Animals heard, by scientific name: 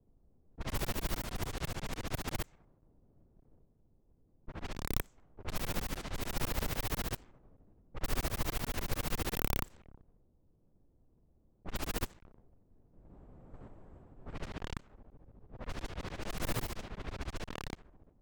Platycleis affinis